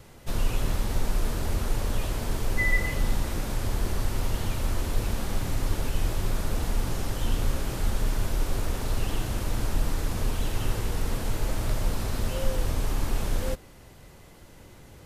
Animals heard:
Blue Jay, Red-eyed Vireo